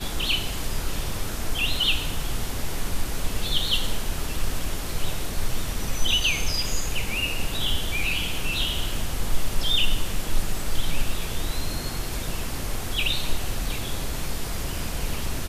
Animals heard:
Black-throated Green Warbler, Eastern Wood pewee, Red-eyed Vireo, Scarlet Tanager